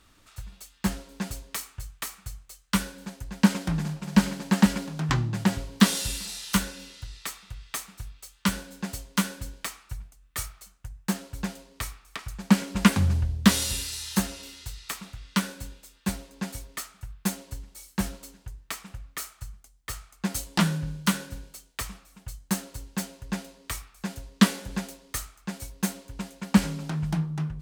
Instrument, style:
drum kit, reggae